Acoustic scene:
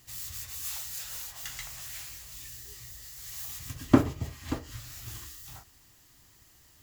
kitchen